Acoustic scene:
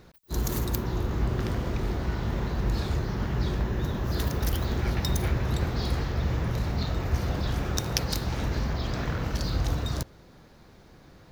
park